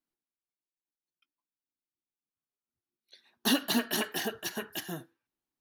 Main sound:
cough